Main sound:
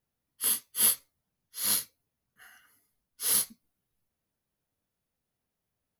sniff